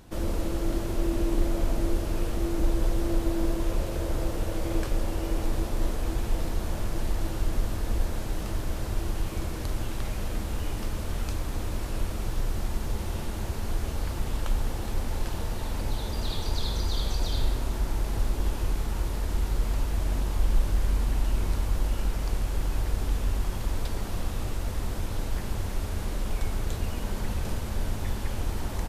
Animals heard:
Ovenbird